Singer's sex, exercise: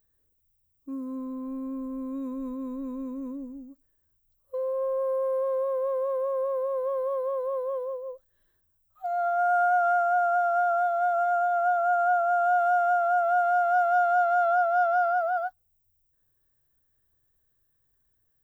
female, long tones